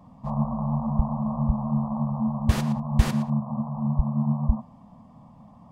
Decaying Planet
A slow chillout, uses some risset drums and effects.Made using 80 bpm with a accentuated swing to the left.
Made from the thought of journeys, the stars, the galaxies we are amongst and our insignificance in the scheme of everything. We are nothing. Mind blown, back to gravity.
chillout, synth